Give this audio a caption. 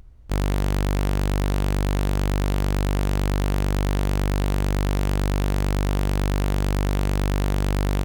Doepfer A-110-1 VCO Saw - G1
Sample of the Doepfer A-110-1 sawtooth output.
Captured using a RME Babyface and Cubase.
A-100, analog, analogue, electronic, Eurorack, falling-slope, modular, multi-sample, negative, oscillator, raw, sample, saw, sawtooth, slope, synthesizer, VCO, wave, waveform